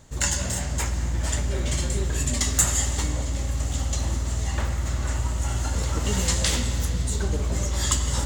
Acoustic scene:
restaurant